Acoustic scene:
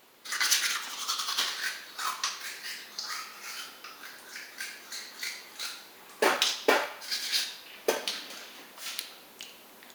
restroom